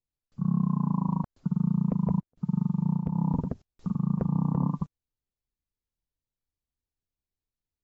I created the raw of the sound simply by doing the best I could do was with my mouth. Then I used DSP, in NERO Sound Pad, mainlt joddling with amplification, speed, EQ and bandpass filtee.